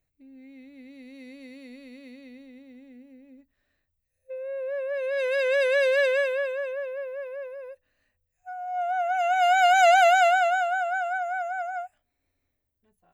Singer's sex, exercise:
female, long tones